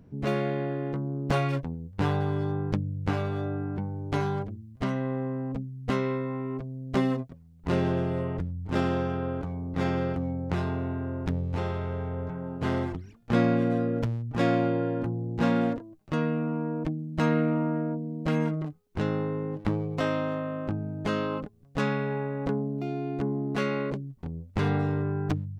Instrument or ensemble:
acoustic guitar